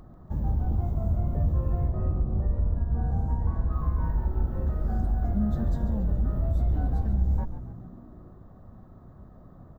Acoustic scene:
car